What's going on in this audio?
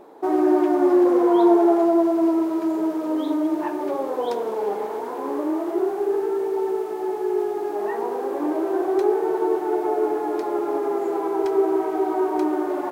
Warning Siren 1 Filtered (06 May 15)
Every year, at midday on the 1st Wednesday in May, 1,078 air raid sirens across Denmark are tested. There are 3 signals, but in 2015 I only managed to record the last 2:
12:00: "Go inside"
12:04: "Go inside"
12:08: "Danger is passed"
air-raid, field-recording, siren, test, warning